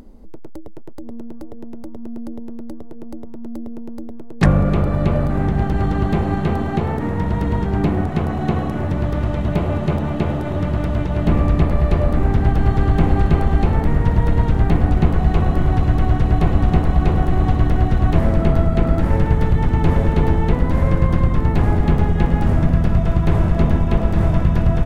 Countdown (Cinematic Music)
Made 100% on LMMS Studio.
Instruments:
Strings
Drums
Bass
Choir
Flute
Pad